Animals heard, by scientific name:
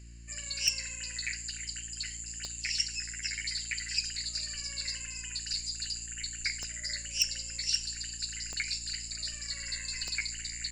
Dendropsophus minutus, Dendropsophus nanus, Leptodactylus podicipinus, Physalaemus albonotatus, Pithecopus azureus